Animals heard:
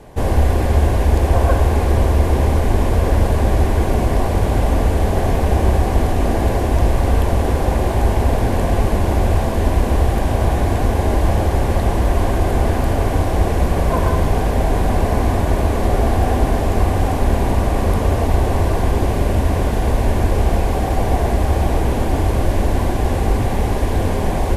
Canada Goose